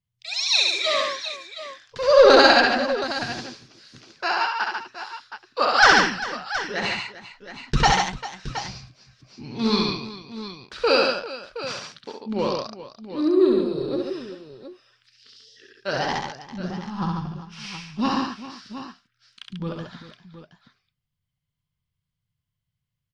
AS086508 disdain
voice of user AS086508
aversion, contempt, despisement, despite, despitefulness, disdain, disgust, female, human, loathing, repugnance, repulsion, revulsion, scorn, vocal, voice, woman, wordless